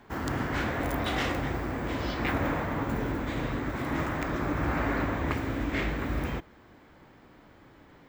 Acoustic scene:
residential area